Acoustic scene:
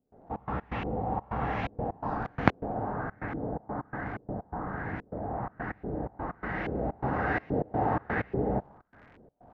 residential area